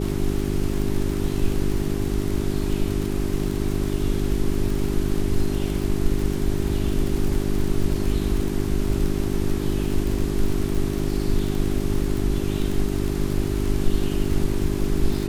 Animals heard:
Red-eyed Vireo